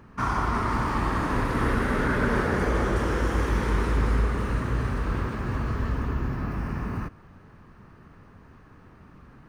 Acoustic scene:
street